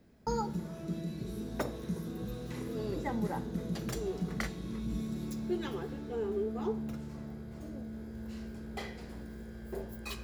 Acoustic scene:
restaurant